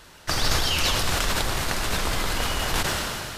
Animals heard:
Chestnut-sided Warbler, Wood Thrush